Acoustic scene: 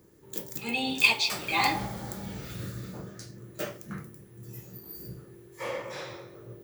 elevator